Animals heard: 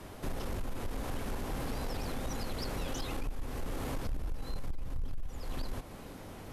Hawaii Amakihi, Warbling White-eye, Yellow-fronted Canary